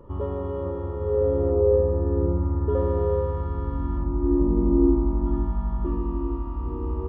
Some chords played on a weird synth patch I made with the Thor synthesizer. Kind of somber or something else.
glitch, digital, relaxing, synthesizer, weird, moody, ambient